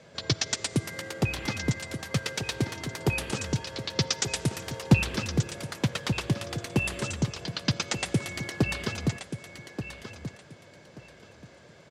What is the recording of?
muvibeat3 130BPM
made with vst instruments